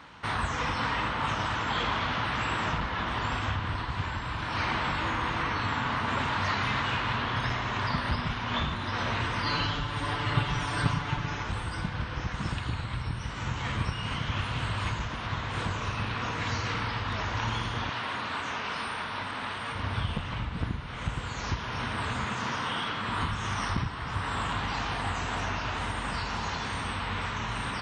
It is dusk on an autumn evening on the south side of the river Thames, a few feet downstream from Vauxhall Bridge. Innumerable starlings have congregated in a murmuration underneath (in fact inside the fabric of) the bridge to noisily discuss the day before sleep. Overhead, cars and buses thump across the bridge panels, while small groups of city workers, nurses and spies head home or for drinks. All the while the river laps away as an unconscious heartbeat, and is churned up by the thrum of a passing riverboat.
Birds, Boat, Cars, Field-recording, River, Thames